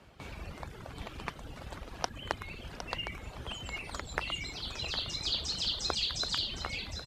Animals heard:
American Robin, Blackburnian Warbler, Ovenbird, Red-eyed Vireo